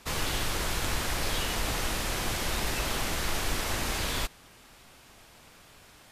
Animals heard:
Red-eyed Vireo